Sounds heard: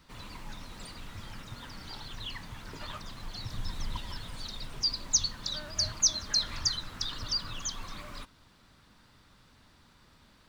chirp and tweet, bird, wild animals, animal, bird vocalization and bird call and bird song